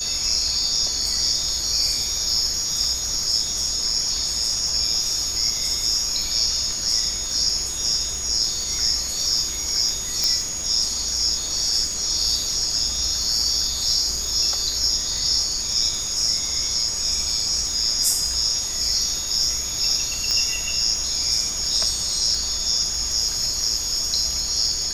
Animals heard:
Hauxwell's Thrush, Thrush-like Wren